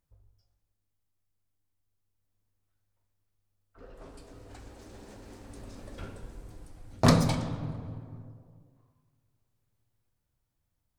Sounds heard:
sliding door, door, domestic sounds and home sounds